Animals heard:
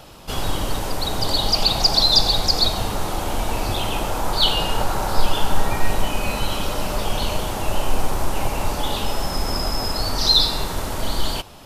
Black-throated Blue Warbler, Black-throated Green Warbler, Hermit Thrush, Ovenbird, Red-eyed Vireo, Scarlet Tanager